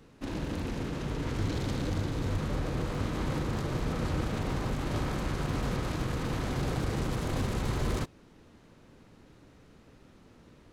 Recorded using two RODE NT1-As, spaced out by about half a meter, pointing at opposite windows.